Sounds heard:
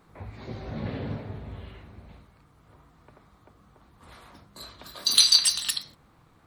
keychain, wardrobe drawer open close